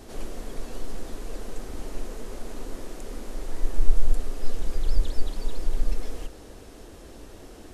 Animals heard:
Hawaii Amakihi